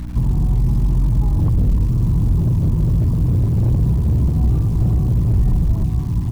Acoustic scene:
car